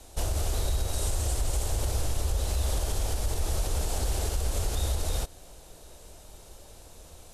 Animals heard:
Eastern Wood-Pewee